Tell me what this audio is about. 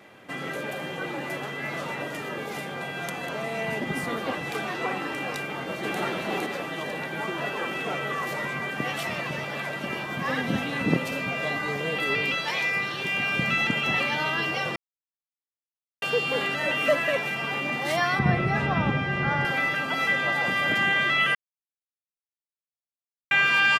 Rome Ambulance
Ambulance pass-by in Rome
ambulance, city, field-recording, Rome, street, traffic